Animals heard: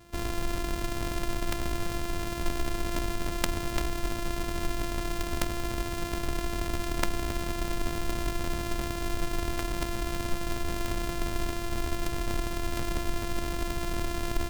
Golden-crowned Kinglet